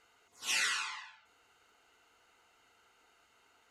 This sound has been created by apply flanger to a recording in Audacity.